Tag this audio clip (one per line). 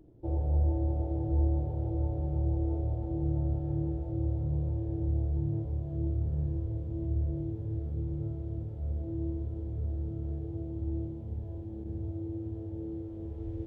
Ambiance
Ambient
Atmosphere
Cinematic
commercial
Drone
Drums
Loop
Looping
Piano
Sound-Design